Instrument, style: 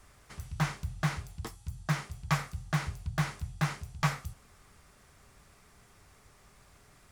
drum kit, punk